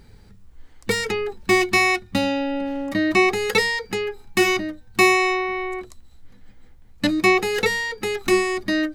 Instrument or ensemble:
acoustic guitar